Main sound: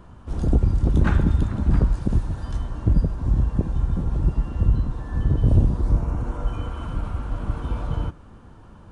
bell